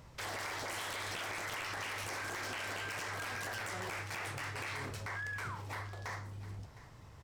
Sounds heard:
cheering, human group actions